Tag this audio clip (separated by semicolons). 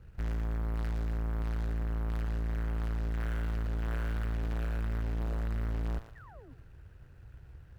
loop; drone; analog; two; cs-15; yamaha; bandpass; synthesizer; voice